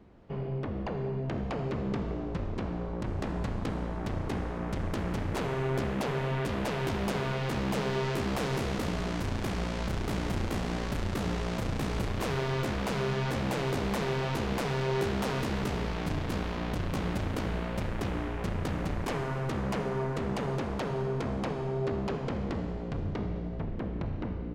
rhythmic synth hits with a tone shift and swell.